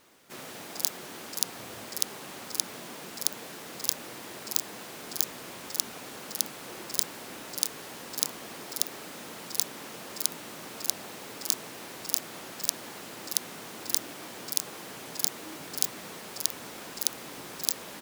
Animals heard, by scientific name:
Ctenodecticus major